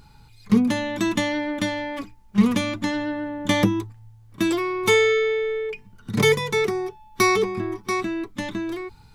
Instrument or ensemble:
acoustic guitar